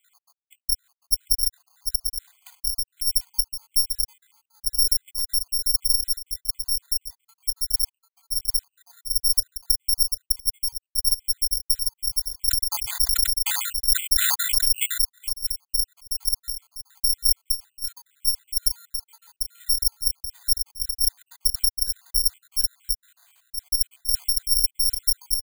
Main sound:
mosquito